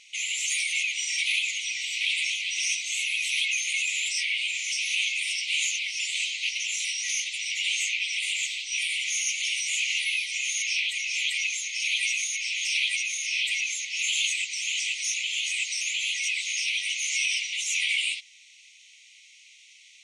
metasynth bugnite
Ah Metasynth! What once was a voice saying "Welcome to..." has become a swampy backdrop of synthesized...birds? frogs? bugs? Sounds good dropped an octave too. Have as much fun using it as i did making it! ~leaf